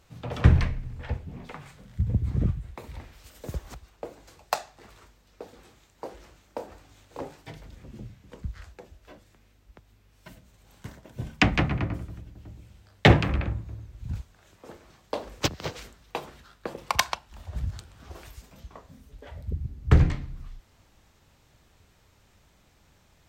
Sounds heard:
door open close, footsteps, light switch, wardrobe drawer open close